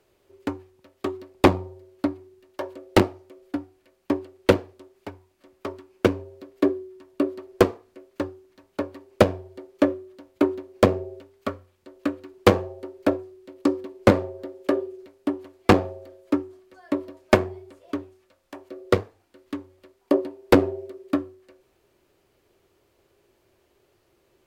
Drums percussions
Drums recorded with a Zoomrecorder.